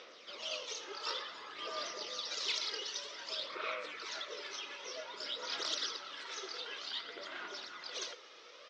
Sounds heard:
bird, wild animals, animal